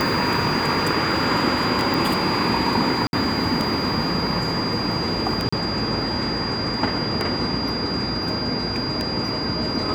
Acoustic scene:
street